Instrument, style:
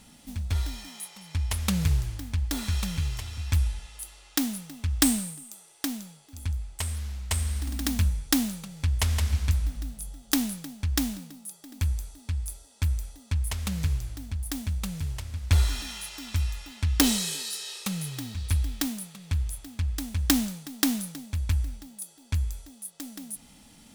drum kit, jazz